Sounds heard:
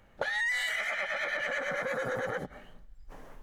livestock and farm animals and working animals, animal